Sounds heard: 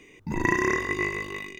burping and eructation